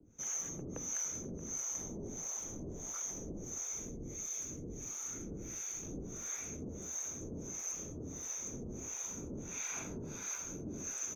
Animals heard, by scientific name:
Gryllodinus kerkennensis